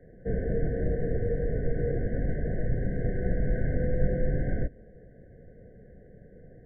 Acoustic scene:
subway